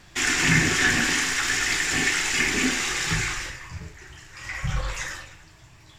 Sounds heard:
toilet flushing